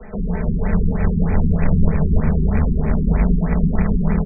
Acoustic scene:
street